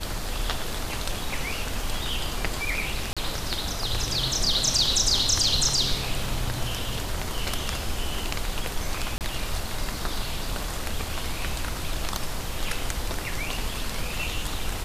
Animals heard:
Ovenbird, Scarlet Tanager